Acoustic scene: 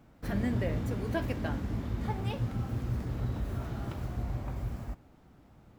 subway station